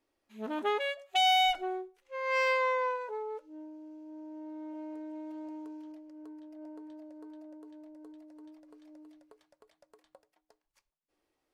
An atonal lick on the alto sax, ending with a long tone.